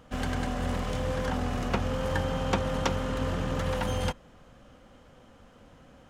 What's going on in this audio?
excavator MF 860 exterior engine digging in the ground metallic hits close with engine mono
This sound effect was recorded with high quality sound equipment and comes from a sound library called Excavator MF 860 which is pack of 83 high quality audio files with a total length of 145 minutes. In this library you'll find various engine sounds recorded onboard and from exterior perspectives, along with foley and other sound effects like digging.
car, clunk, construction, dig, digger, drive, driving, effect, engine, excavator, exterior, gas, grass, ground, heavy, machine, machinery, mechanical, mf, pushing, sound, vehicle